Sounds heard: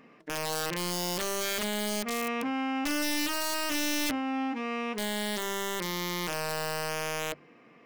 wind instrument and woodwind instrument, musical instrument, music